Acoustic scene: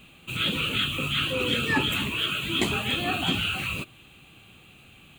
park